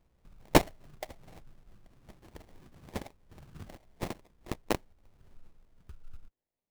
Opening and closing a plastic container full of bubblegum
This is an Orbit bubblegum container being opened and closed to get the popping sound.
bottle, bubblegum, container, percs, plastic